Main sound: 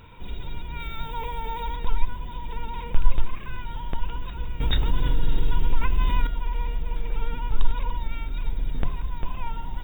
mosquito